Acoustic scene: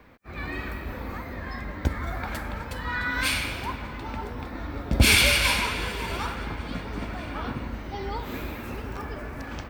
park